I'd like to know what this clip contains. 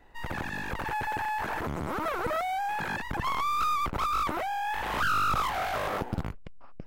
I was just goofing around on my crackle-box, connected to a contact
microphone. Contact mic went into my mixer and after that straight to
my computer. Used "Chainer" to run the signal through some vst-plugins (DFX geometer and Murder).
This part is very noisy, the little box is screaming and howling.